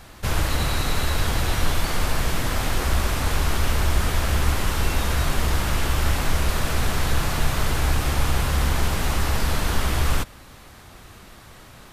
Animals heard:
Winter Wren